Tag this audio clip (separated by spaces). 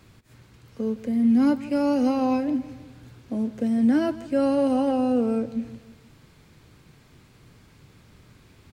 vocal voice free speech field-recording melody talk song girl woman female singing